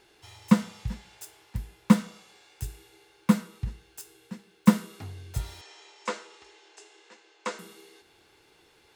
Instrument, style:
drum kit, rock